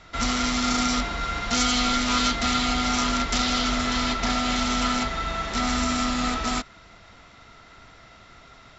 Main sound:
slide rail